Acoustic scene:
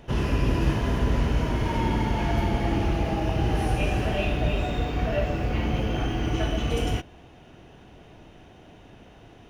subway station